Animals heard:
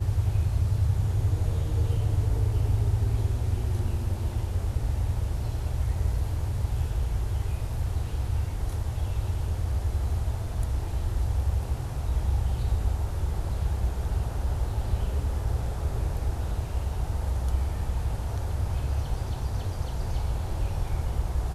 Ovenbird